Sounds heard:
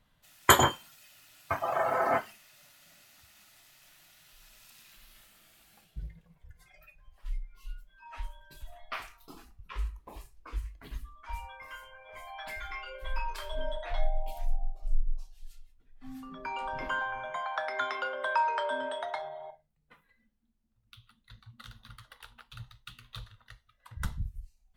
cutlery dishes, footsteps, keyboard typing, phone ringing, running water